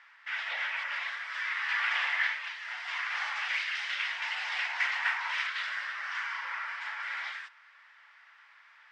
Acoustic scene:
restroom